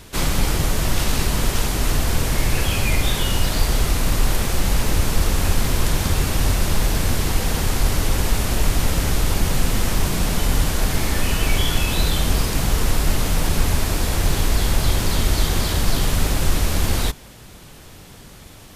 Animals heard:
Ovenbird, Swainson's Thrush